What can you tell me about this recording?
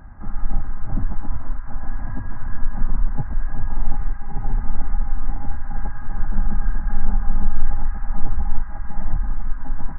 A collection of free sounds from the sound library "Designed Atmospheres".